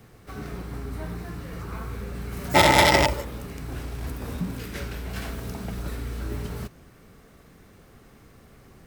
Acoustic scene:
cafe